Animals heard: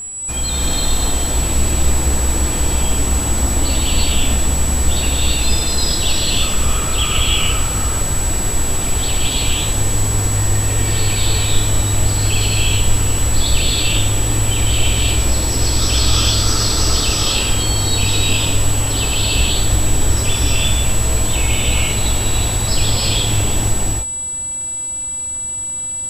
American Crow, Hermit Thrush, Ovenbird, Red-eyed Vireo